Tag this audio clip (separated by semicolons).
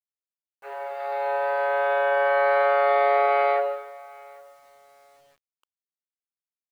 single-note; neumann-U87; good-sounds; multisample; Csharp3; cello